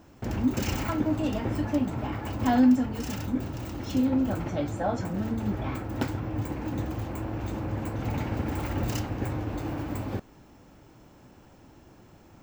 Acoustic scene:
bus